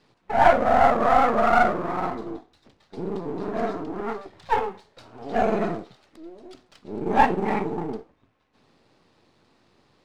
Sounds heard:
growling, dog, domestic animals and pets, animal